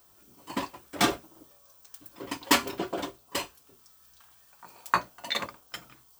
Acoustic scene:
kitchen